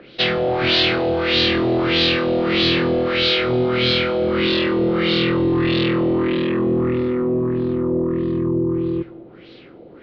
01 Dist guitar power e long
Long e power chord - Distorted guitar sound from ESP EC-300 and Boss GT-8 effects processor.